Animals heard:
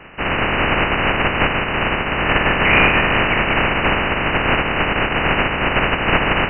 Hermit Thrush